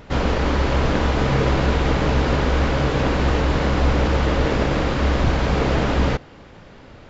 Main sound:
fan